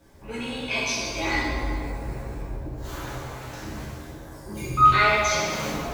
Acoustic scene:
elevator